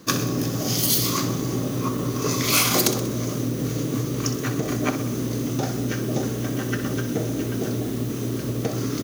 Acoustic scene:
kitchen